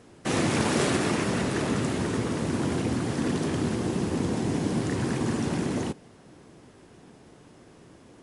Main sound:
waves